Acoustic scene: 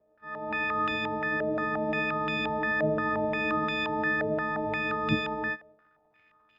subway station